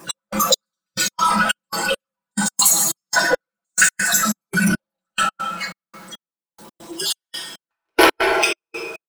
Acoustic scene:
kitchen